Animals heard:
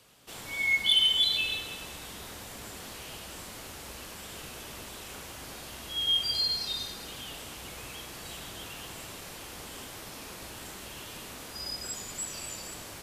Hermit Thrush, Red-eyed Vireo, Scarlet Tanager